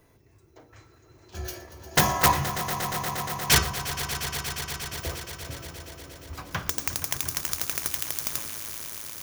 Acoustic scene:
kitchen